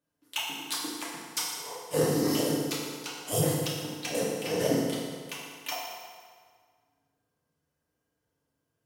swallow gobble up
a man gobbling up food
chew, eat, eating, food, gobble, gulp, male, meal, person, swallow, up